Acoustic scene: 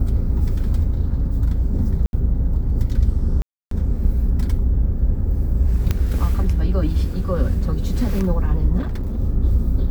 car